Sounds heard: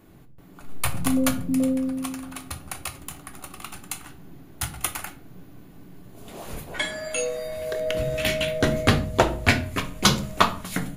bell ringing, footsteps, keyboard typing